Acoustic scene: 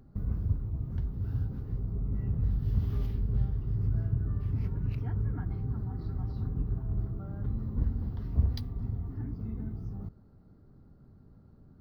car